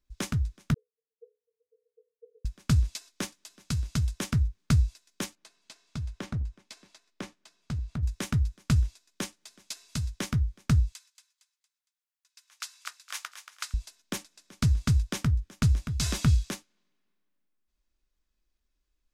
A collection of sounds created with Electribe MX1 in Vemberaudio Shortcircuit, some processing to get Toms & Hats, and a master multiband limiter to avoid peaks.
Col.leció de sons creats amb una Electribe MX1 samplejats i mapejats en Vemberaudio Shortcircuit, on han sigut processats per obtenir Toms, Hats i altres sons que no caben dins dels 9. Per evitar pics de nivell s'ha aplicat un compressor multibanda suau i s'ha afegit una lleugera reverb (Jb Omniverb) per suavitzar altres sons.
Enjoy these sounds and please tell me if you like them.
Disfrutad usando éstos sonidos, si os gustan me gustará saberlo.
Disfruteu fent servir aquests sons, si us agraden m'agradarà saber-ho.